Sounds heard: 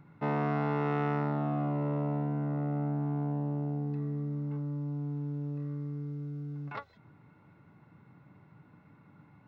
guitar, plucked string instrument, musical instrument, music